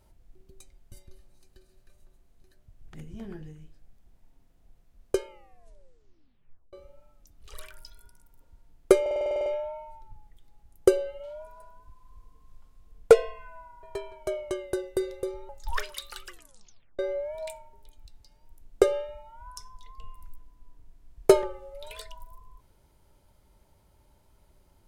While washing up my kitchen objects I discovered this interesting effect I've been always smiling at. Put some water into a boiling pan and move it while u tickle it with some hard object.
So funny.